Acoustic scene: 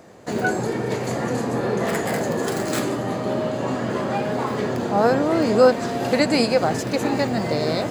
crowded indoor